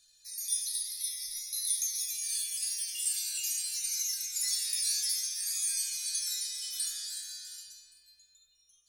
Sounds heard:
wind chime, chime, bell